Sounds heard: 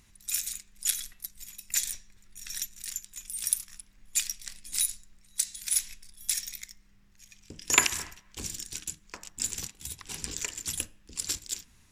keychain